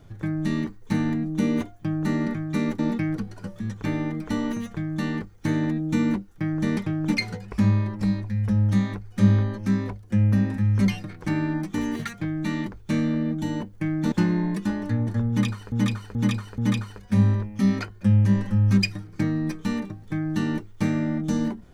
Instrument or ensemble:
acoustic guitar